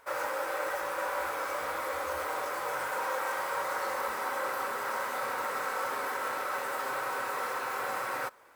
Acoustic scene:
restroom